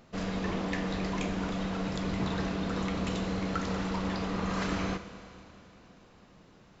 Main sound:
pump